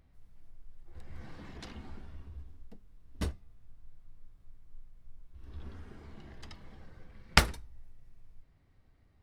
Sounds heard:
drawer open or close, domestic sounds and home sounds